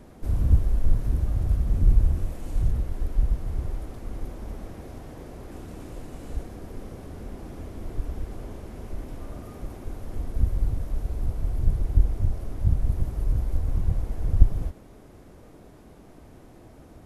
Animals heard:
Canada Goose